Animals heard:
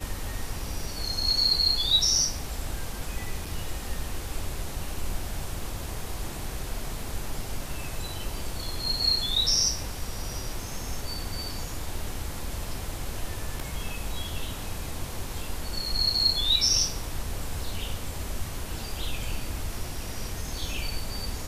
Black-throated Green Warbler, Hermit Thrush, Red-eyed Vireo